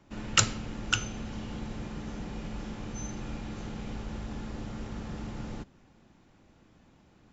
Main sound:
valve